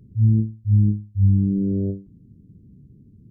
Sad Trumpet
A song that you can use when somebody screw up
trumpet, sad, fail